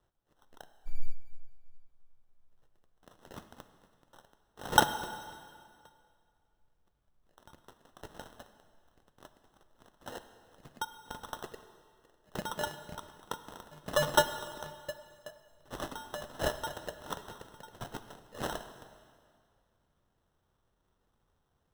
Sound of keys moving around. I used it to emphasize a guy walking.
foley, movement